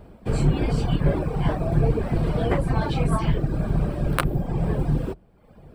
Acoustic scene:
subway